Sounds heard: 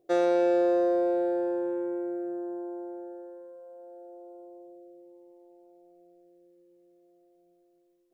keyboard (musical), musical instrument, music